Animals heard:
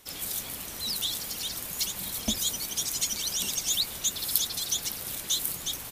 Mariqua Sunbird